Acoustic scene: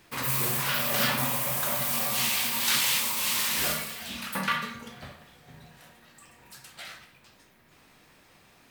restroom